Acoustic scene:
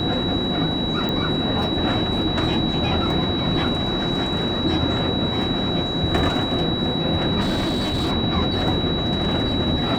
bus